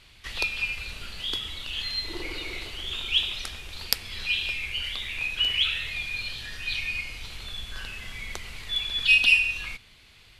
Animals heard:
Iiwi, Red-billed Leiothrix